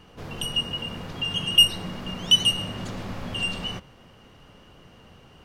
20110714 Mt Lindesay 02
A recording of passing traffic, local wildlife (mostly bell birds) and distant construction work.
Equipment: Zoom H2 using built in Mics.
Recorded at Mt Lindesay, Australia 14 July, 2011.